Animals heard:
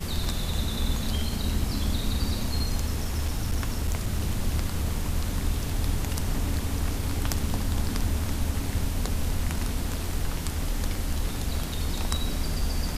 Winter Wren